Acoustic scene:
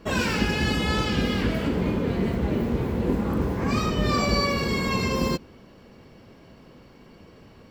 subway station